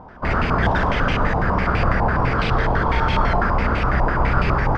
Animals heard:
Boat-billed Flycatcher